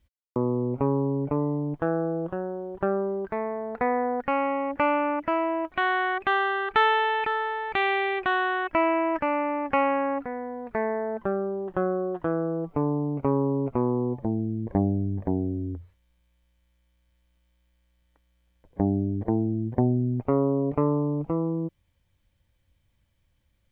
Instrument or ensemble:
electric guitar